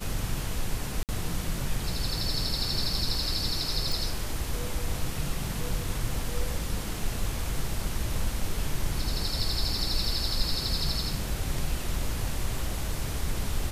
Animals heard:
Dark-eyed Junco